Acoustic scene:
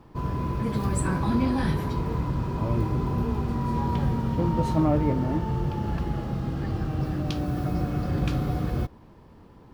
subway